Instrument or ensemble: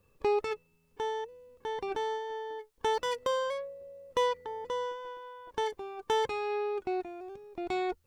acoustic guitar